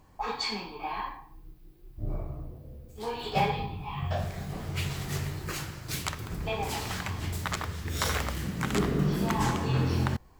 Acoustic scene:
elevator